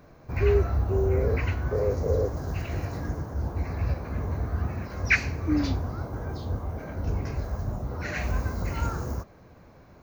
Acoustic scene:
park